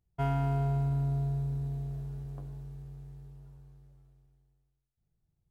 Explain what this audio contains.
Sampling of my electro acoustic guitar Sherwood SH887 three octaves and five velocity levels
acoustic, guitar, multisample